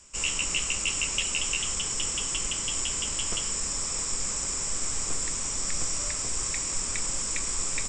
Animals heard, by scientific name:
Sphaenorhynchus surdus